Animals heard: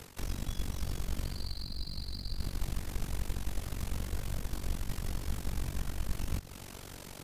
Blackburnian Warbler, Hermit Thrush, Nashville Warbler, Pine Warbler